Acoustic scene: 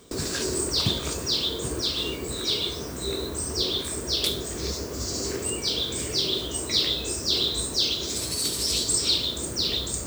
park